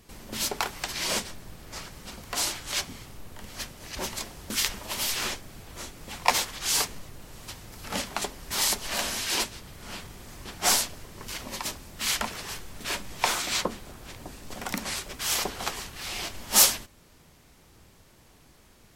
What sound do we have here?
wood 03b slippers shuffle
Shuffling on a wooden floor: slippers. Recorded with a ZOOM H2 in a basement of a house: a large wooden table placed on a carpet over concrete. Normalized with Audacity.